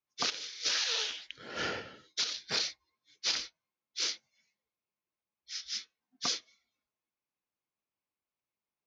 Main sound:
sniff